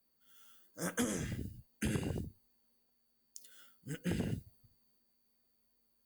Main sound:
throat clearing